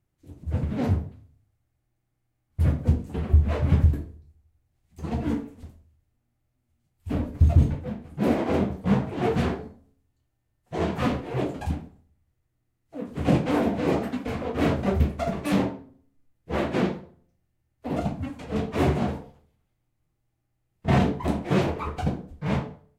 Feet rubbing the bottom of the bathtub making squeaks no water in the tub